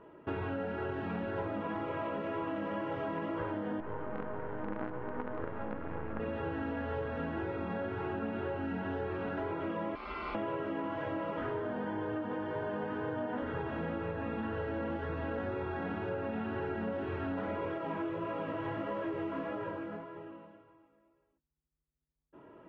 Kazoo synth loop 001 wet 120 bpm
synthetyzer, bpm, kazoo, synth, loop, 120bpm, 120